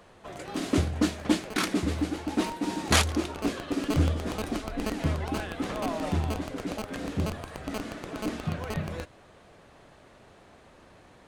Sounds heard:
crowd, human group actions